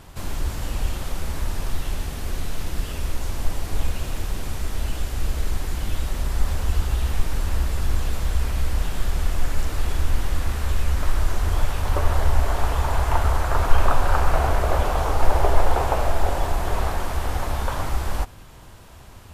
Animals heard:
Red-eyed Vireo